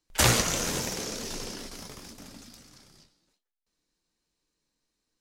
Balloon-Deflate-03
Balloon deflating. Recorded with Zoom H4